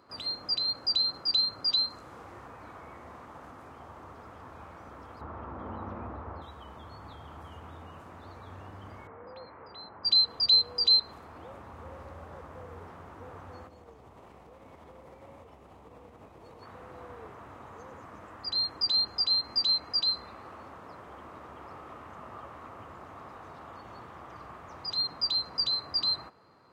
Short clip of a Great Tit with the citysounds in the background.
Sony PCM-M10 inside microphones.
field-recording, tit, tits, town